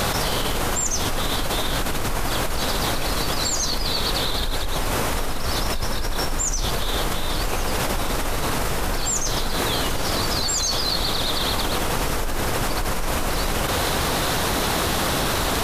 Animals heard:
Dusky Flycatcher, Green-tailed Towhee, MacGillivray's Warbler, Mountain Chickadee, Yellow-rumped Warbler